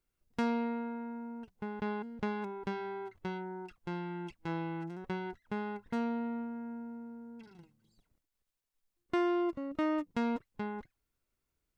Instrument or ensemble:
acoustic guitar